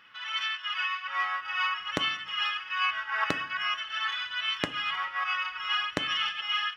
newageisz tadeusz maszewski
Piece of sound production made by my student Tadeusz Maszewski. He paricipates in Ethnological Workshops. Anthropology of sound that I conduct in the Department of Ethnology and Cultural Ethnology at AMU in Poznań.